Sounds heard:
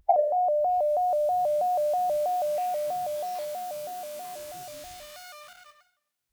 keyboard (musical), musical instrument, music